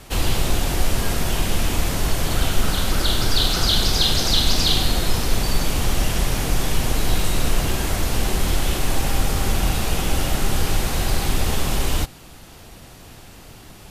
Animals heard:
Ovenbird, Winter Wren